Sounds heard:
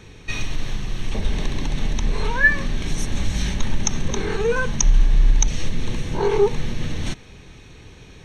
cat, domestic animals and pets, animal